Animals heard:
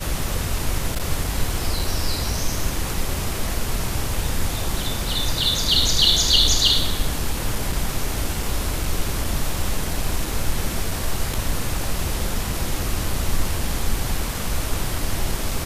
Black-throated Blue Warbler, Ovenbird